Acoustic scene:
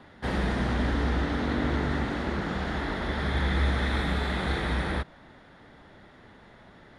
street